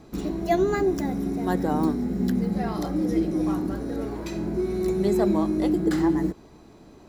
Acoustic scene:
restaurant